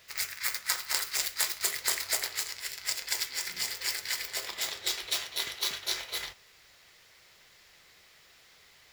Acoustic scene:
restroom